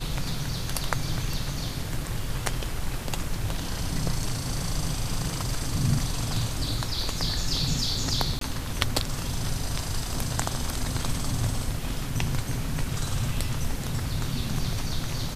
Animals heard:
Ovenbird, Red Squirrel, Red-eyed Vireo